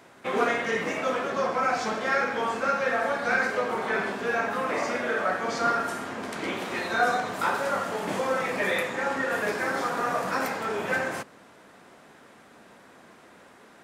Ambiente - bar vacio, futbol en la tele 2
Environment interior bar with football on tv
MONO reccorded with Sennheiser 416
bar, football, tv